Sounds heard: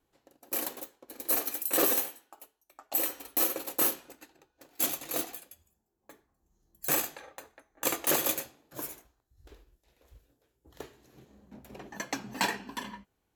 cutlery dishes, footsteps, wardrobe drawer open close